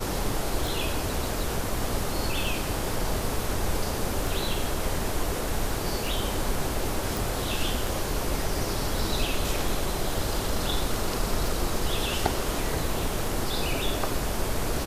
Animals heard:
Chestnut-sided Warbler, Red-eyed Vireo